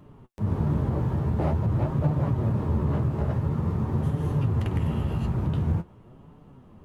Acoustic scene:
car